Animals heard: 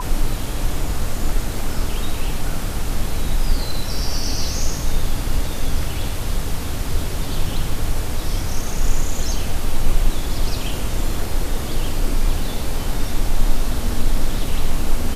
Black-throated Blue Warbler, Blackburnian Warbler, Blue-headed Vireo, Northern Parula, Red-eyed Vireo